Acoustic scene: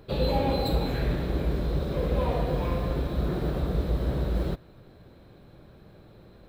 subway station